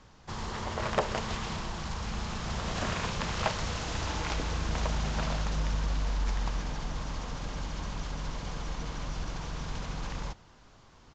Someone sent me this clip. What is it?
tires snow ice slow
slow, ice, driving, snow, car